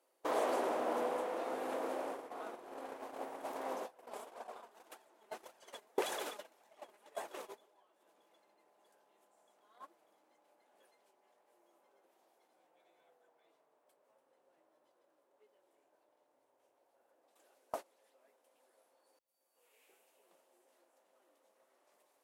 Bus inside sm
Recorded on Public Transit in downtown Vancouver on a Zoom H5.
There is some variation in levels as I was riding the levels while
recording.
bus, field-recording, public